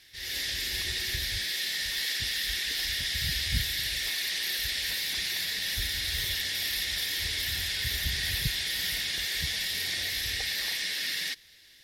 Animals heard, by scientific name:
Psaltoda harrisii